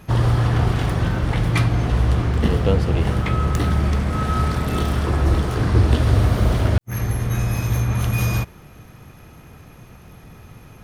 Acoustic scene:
residential area